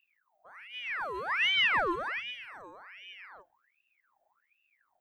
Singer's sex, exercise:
male, scales